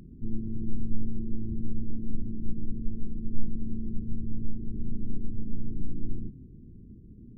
This is the sound of my scanner working. It makes me sleepy and gives me a false sense of cold.